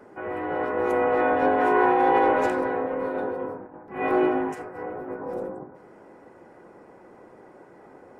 train sounds
field-recording, locomotive, railroad, railway, train